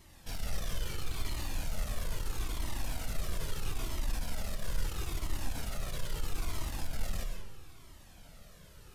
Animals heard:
Black-throated Green Warbler, Hermit Thrush, Red-eyed Vireo